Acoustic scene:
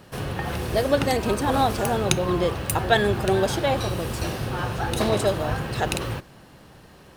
restaurant